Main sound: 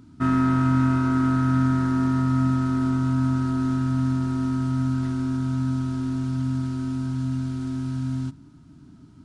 hiccup